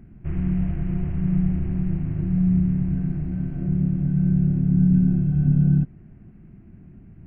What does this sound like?
A random stab, good for creepy games